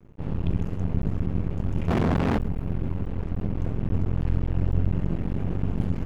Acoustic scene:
bus